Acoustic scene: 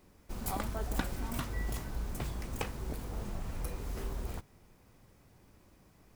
park